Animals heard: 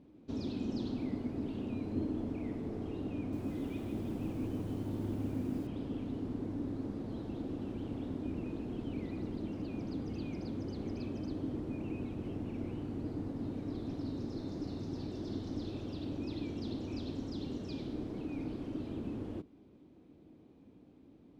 American Robin, Eastern Wood pewee, Ovenbird, Red-eyed Vireo